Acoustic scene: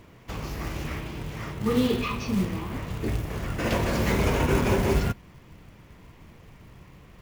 elevator